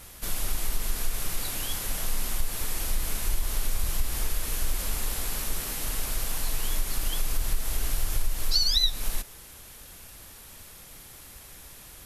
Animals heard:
Hawaii Amakihi, House Finch